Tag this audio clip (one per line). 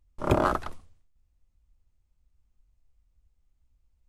car
clutch
interior
pedal
pressed
volvo